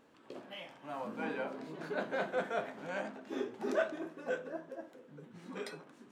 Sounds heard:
laughter, human voice